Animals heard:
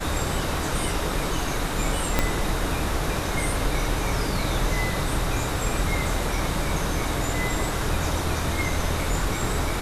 Yellow-backed Oriole